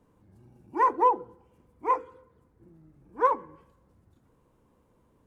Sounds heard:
bark, dog, domestic animals and pets, animal